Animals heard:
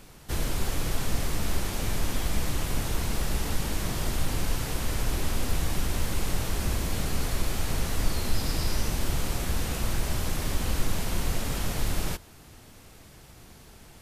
Black-throated Blue Warbler